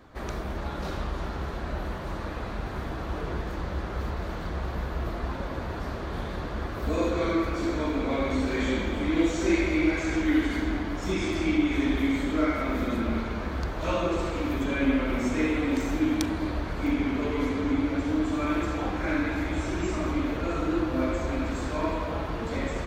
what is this
London Underground Station Covent Garden Platform
Record some Covent Garden London Underground Platform Ambience
Covent, Underground, Station, Ambience, Tube, Subway, Garden, London, Train, Doors, Platform, Announcement